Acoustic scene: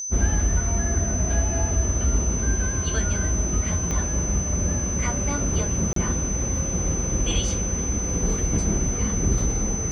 subway